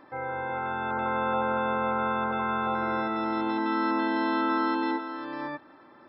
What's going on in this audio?
A gentle pad sound. A few seconds of recording this pad. It's a gentle pad that is suitable for a wide variety of uses.
calm, gentle-pad, pad